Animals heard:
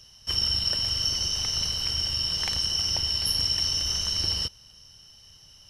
White-eared Ground-Sparrow